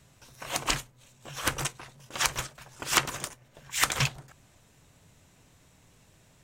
Scissors cutting paper, that's about it